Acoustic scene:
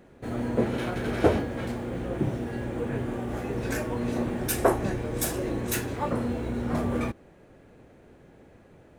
cafe